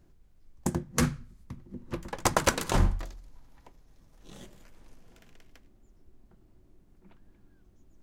frozen window opening
Opening a frozen roof window covered with ice. After opening there is possible to hear noise from outside (birds and hum) and also some noises caused by holding a recorder. Recorded with Sony PCM-D50, built in mics.
ice, rattle, roof-window